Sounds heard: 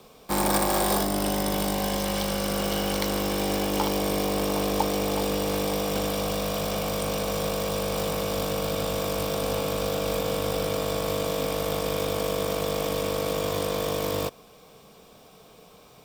coffee machine